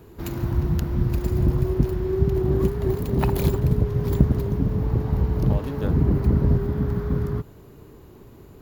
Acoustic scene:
street